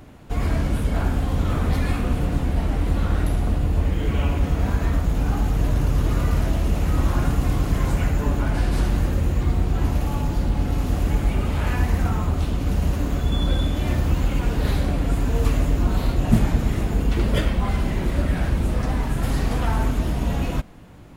Inside the Staten Island ferry, New York City